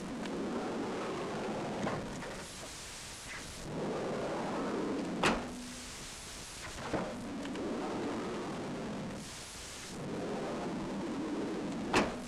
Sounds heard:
sliding door, door, domestic sounds and home sounds